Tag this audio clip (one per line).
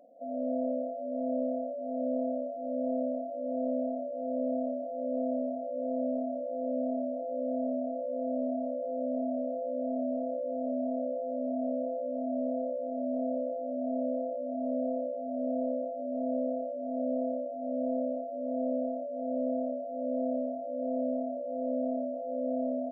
background
loop
experimental
sweet
ambient
electronic
pythagorean